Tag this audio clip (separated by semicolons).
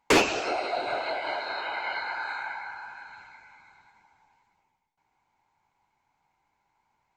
50-users-50-days; artificial; cognito-perceptu; human; motion; odd; sfx; slomo; slow; slow-motion; spit; strange; weird